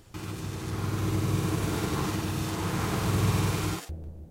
Sine wave created and processed with Sampled freeware and then mastered in CoolEdit96. Stereo simulation of mono sample stage one modulated with "hackeysacklarryb". Sounds like passing traffic meets pressure washing aluminum siding. This brings back painful memories...